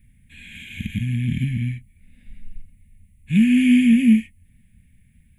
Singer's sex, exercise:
male, long tones